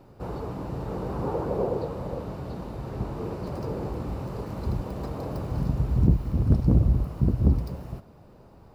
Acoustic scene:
park